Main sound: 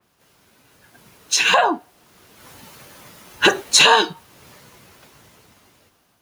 sneeze